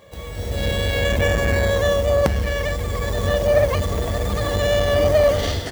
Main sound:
mosquito